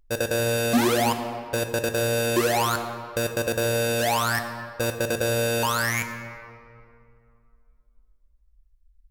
crazy noize toy2
synth, weird, loop, harsh